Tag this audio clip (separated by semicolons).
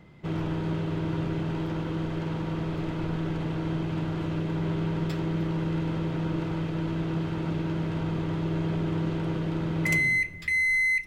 housework; Czech; microwave; Panska; CZ; ZoomH5; bustle